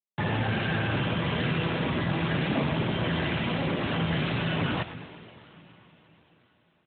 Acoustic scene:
crowded indoor